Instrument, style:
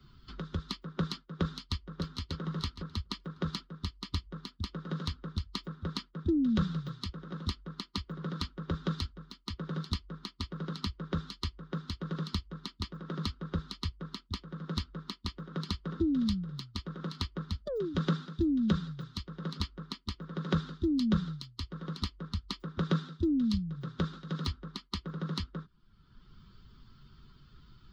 drum kit, neworleans